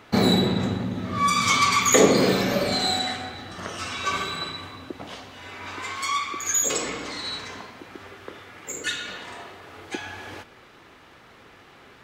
CREAKY STAIRWELL DOOR
Sound of creaky stairwell gate opening and slamming closed. Recorded on a Marantz PMD661 with a shotgun mic.